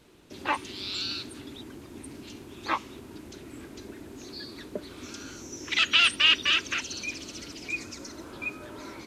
ag21jan2011t12
Recorded January 21st, 2011, just after sunset. Opens with a startled Fulvous Whistling Duck, a cameo by an American Coot about two thirds in.